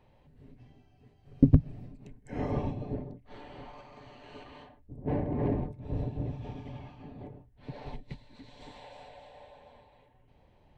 wind tube
A recording of a platic tube rotation using a DIY mic inside the tube. Second part of the sound has a breathing sound.